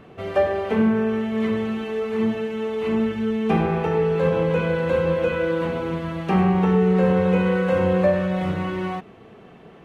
Emotional Piano Background Music
Genre: Emotional
Got rejected again well this one is too long as expected.
Background, Piano, String, Music